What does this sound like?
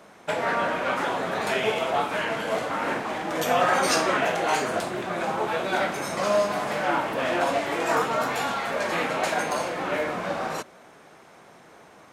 Thailand Bangkok chinese restaurant busy heavy air conditioner tone +bg traffic
Bangkok, busy, chinese, field, heavy, recording, restaurant, Thailand